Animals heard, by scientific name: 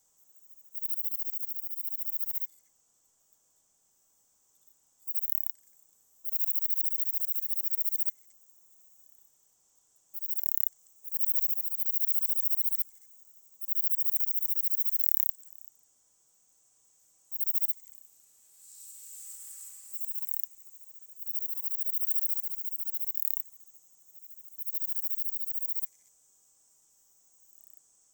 Platycleis affinis